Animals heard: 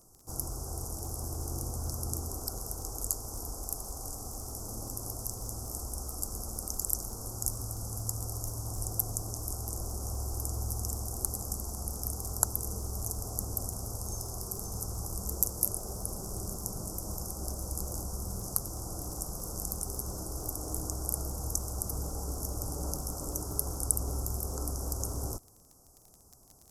Blue Jay